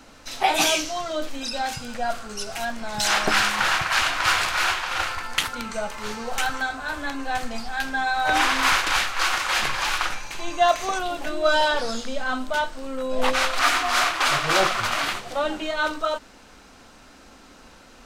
A local woman sings as part of a game in the tiny fishing village of Saleman on the insanely beautiful north coast of Pulau Seram, Maluku (Moluccas), Spice Islands, Indonesia. The game was described as being similar to "bingo".